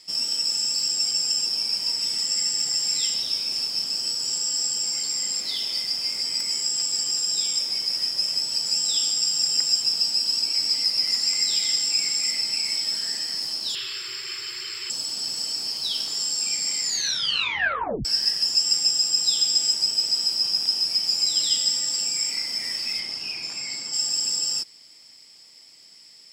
Tropical Forrest Ambient
A field recording of the tropical forrest in Minca, Colombia, recorded on July 2020 with Dictaphone on an iPhone 5.
SF Sounds Fiction
de, Nature, Nevada, Colombia, jungle, tropical, insects, Santa, Sierra, Marta, Minca